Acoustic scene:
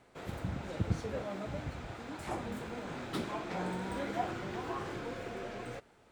subway